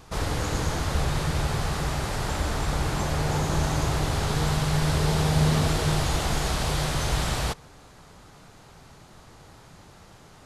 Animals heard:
Black-capped Chickadee